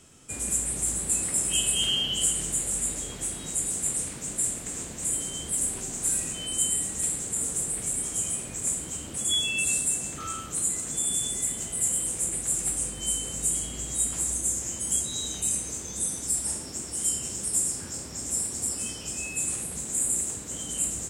cr cloud forest 01
An ambient field recording in the Monteverde Cloud Forest Reserve. Lots of birds and rain and general cloud forest sounds. Recorded with a pair of AT4021 mics into a modified Marantz PMD661 and edited with Reason.
nature, birds, ambient, field-recording, animals, forest, costa-rica, outside, birdsong, wind, tropical